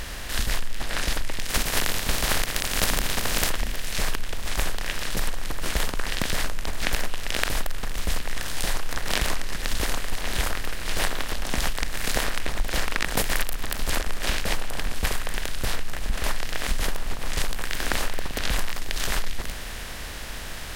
Walking o ground
Footsteps on a gravel road
foot, footsteps, gravel, ground, step, steps, walk, walking